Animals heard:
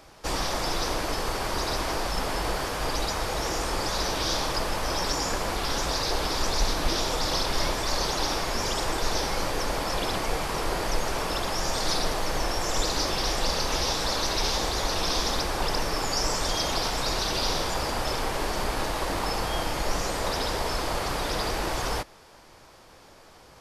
Cabanis's Wren